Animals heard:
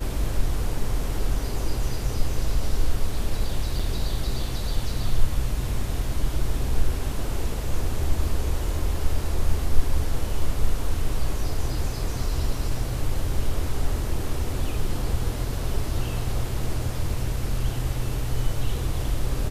Nashville Warbler, Ovenbird, Red-eyed Vireo